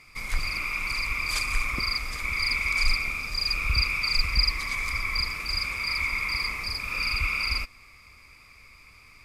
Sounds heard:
cricket, frog, insect, wild animals, animal